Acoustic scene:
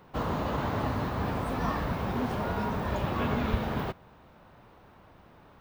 residential area